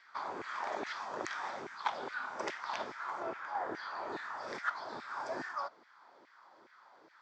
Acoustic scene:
park